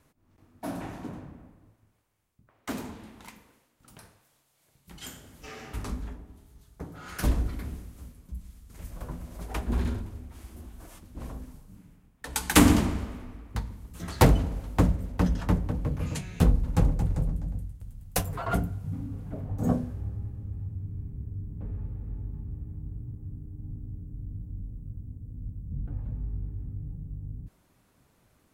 Old Lift
An old wooden and metal lift: entrance into the cabin, uphill and exit, with slamming doors. Recorded with Tascam DR-05. Edited with Audacity.
doors, wooden, lift